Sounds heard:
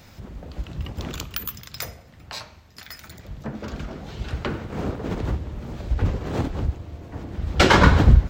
door open close, footsteps, keychain